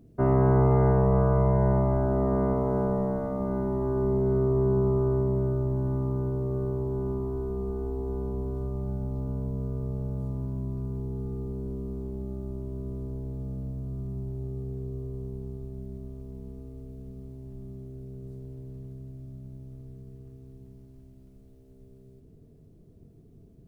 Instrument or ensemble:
grand piano